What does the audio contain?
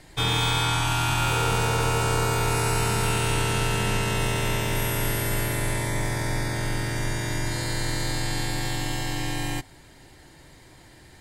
Water Splash Object 02 extreme time stretch
This is how a water splash would sound like, if individual details would be greatly elongated.
inharmonic, liquid, max, msp, sfx, slowed, splash, stretched, time-stretch, water